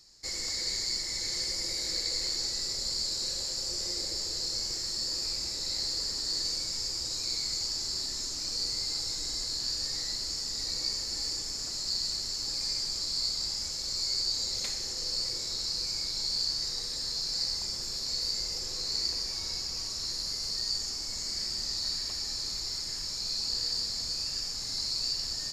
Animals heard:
Amazonian Pygmy-Owl, Black-faced Antthrush, Cinnamon-throated Woodcreeper, Gray Antwren, Hauxwell's Thrush, Spot-winged Antshrike, unidentified bird